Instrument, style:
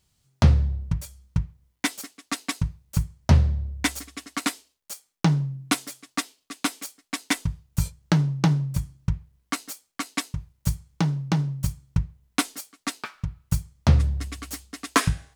drum kit, jazz